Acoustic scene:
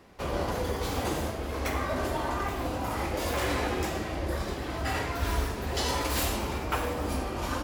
restaurant